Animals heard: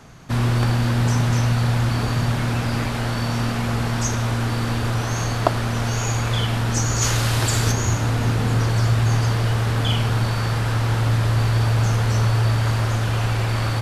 Boat-billed Flycatcher, Buff-throated Saltator, Rufous-capped Warbler